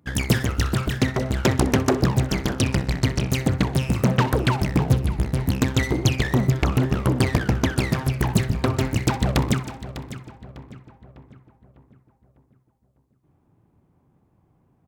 130 BPM arpeggiated loop - C2 - variation 3
This is a 130 BPM 6 bar at 4/4 loop from my Q Rack hardware synth. It is part of the "Q multi 005: 130 BPM arpeggiated loop" sample pack. The sound is on the key in the name of the file. I created several variations (1 till 6, to be found in the filename) with various settings for filter type, cutoff and resonance and I played also with the filter & amplitude envelopes.